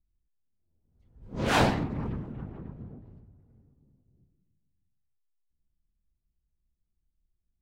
The typical sound heard in space chases when a spaceship passes at high velocity. Can be used for projectiles flying by at high speed too.